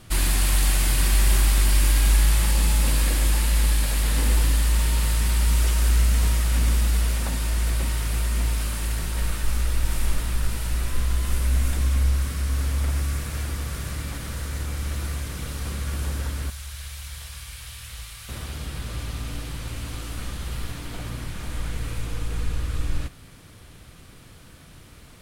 Broom Bear Street Cleaner Brushes Aproach Idle Drive Away
Broom Bear Street Cleaner Approaches, idles in front of mic, drives away into distance